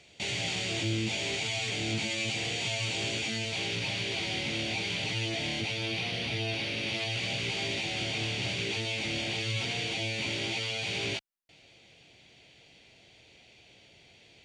REV LOOPS METAL GUITAR 10
rythum guitar loops heave groove loops
heavy, metal, guitar, thrash, rock, groove